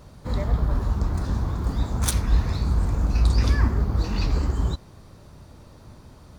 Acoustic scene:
park